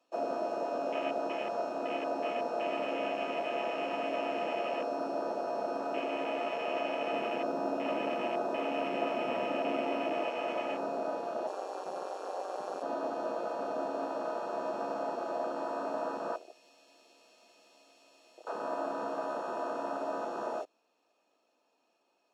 airplane-interior-rullaggio2-taxiing2
this bank contains some cabin recordings by a contact mic placed in different locations.
recorded by a DY piezo mic+ Zoom H2m